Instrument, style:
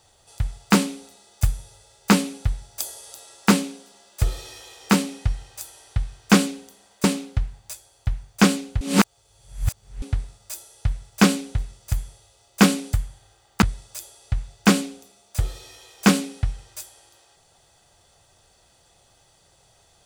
drum kit, rock